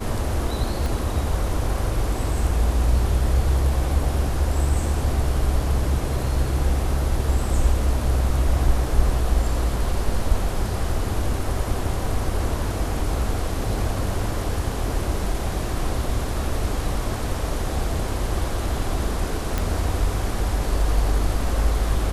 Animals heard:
unidentified bird